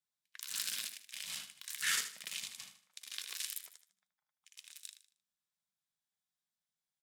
After the foot crushes the egg shell on the tile, it then proceeds to press while rotating back and forth, as if to make sure a bug is dead, or something. See the pack description for general background.